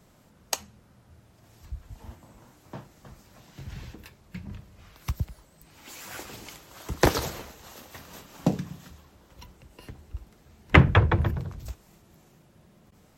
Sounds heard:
light switch, wardrobe drawer open close